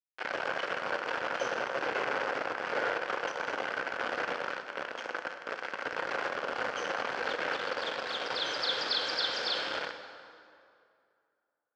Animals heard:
Ovenbird, Red-breasted Nuthatch, Rose-breasted Grosbeak